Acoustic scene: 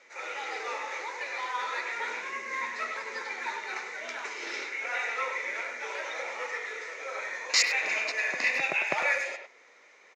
crowded indoor